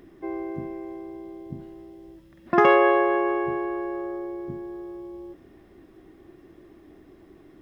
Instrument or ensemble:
electric guitar